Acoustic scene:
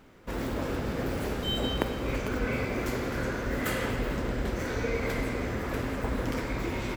subway station